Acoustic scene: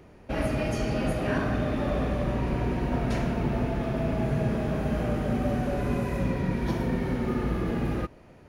subway station